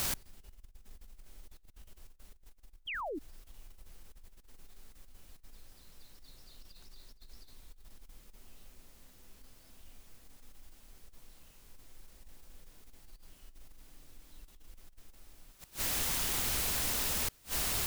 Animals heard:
Ovenbird, Red-eyed Vireo